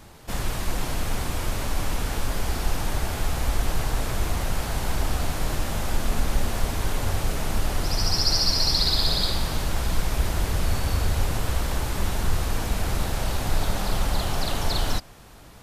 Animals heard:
Black-throated Green Warbler, Ovenbird, Pine Warbler